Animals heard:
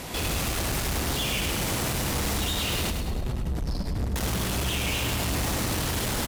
Red-eyed Vireo